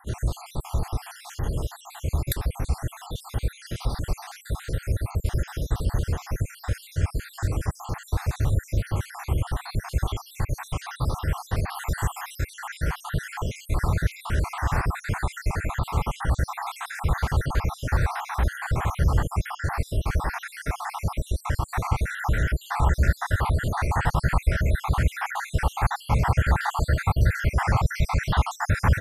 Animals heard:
Eastern Towhee, unidentified bird